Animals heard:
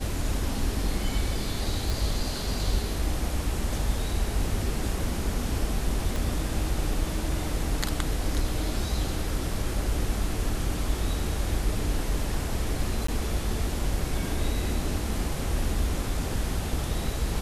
Common Yellowthroat, Ovenbird, Wood Thrush